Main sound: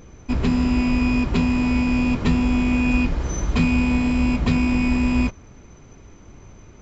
slide rail